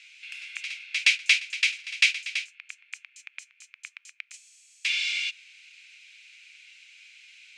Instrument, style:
drum kit, latin